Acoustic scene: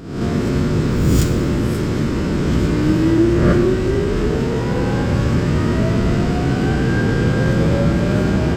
subway